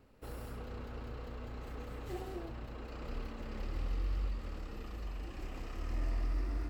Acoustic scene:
street